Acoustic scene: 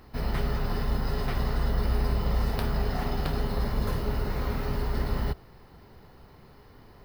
elevator